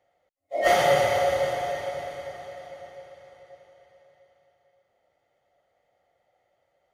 resonating sound with no attack, used to announce a title of a place